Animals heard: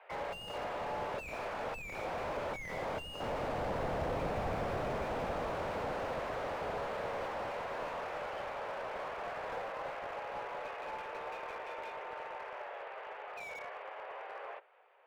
Yellow-backed Oriole